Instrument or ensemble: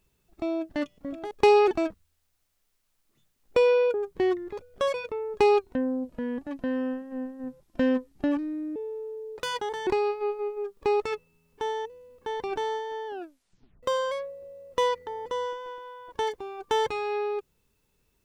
acoustic guitar